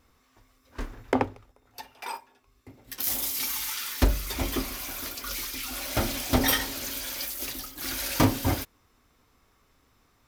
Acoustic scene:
kitchen